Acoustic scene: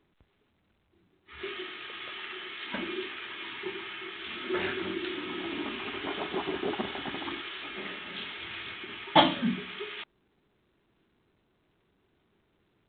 restroom